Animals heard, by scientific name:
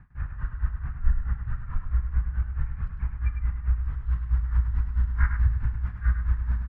Chorthippus biguttulus